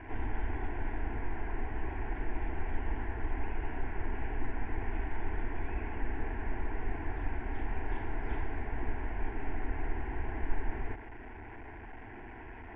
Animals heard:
Black-capped Chickadee, Chestnut-sided Warbler, Ovenbird, Scarlet Tanager